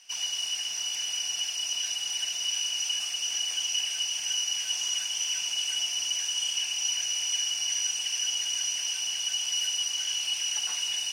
Thailand jungle morning waking up part2 crickets rise and peak +hornbills
Thailand jungle morning waking up part crickets rise and peak +hornbills
birds, crickets, field-recording, jungle, morning, Thailand, up, waking